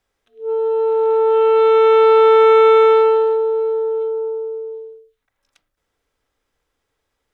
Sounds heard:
wind instrument and woodwind instrument, musical instrument, music